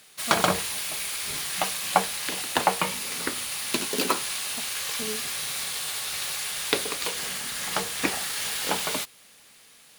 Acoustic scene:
kitchen